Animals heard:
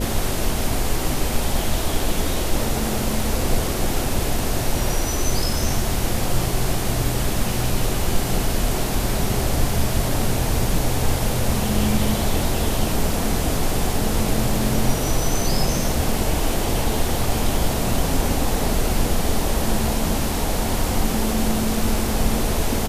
Black-throated Green Warbler, Purple Finch